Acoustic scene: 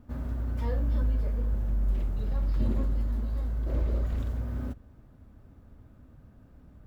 bus